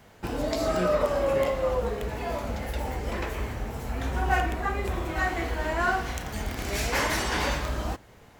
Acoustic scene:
restaurant